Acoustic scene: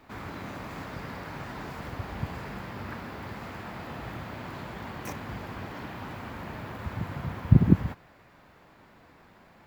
residential area